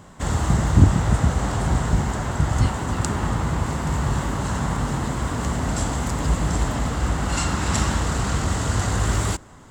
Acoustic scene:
street